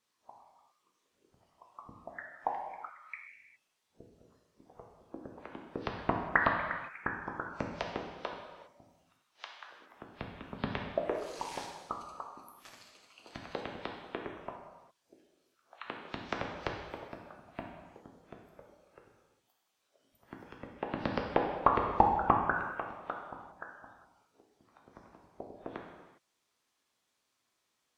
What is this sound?
Bats in Coldfall Wood
Bats recorded at 45 KHz.
Bats, Nature, location-recording